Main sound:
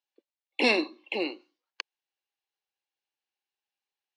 throat clearing